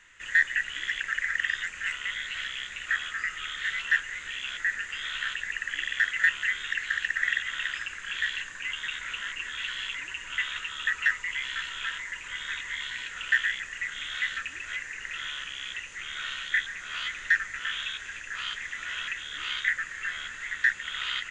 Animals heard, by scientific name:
Boana bischoffi, Leptodactylus latrans, Scinax perereca, Sphaenorhynchus surdus